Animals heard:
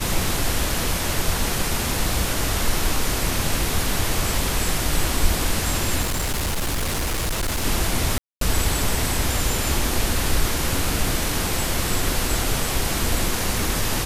Golden-crowned Kinglet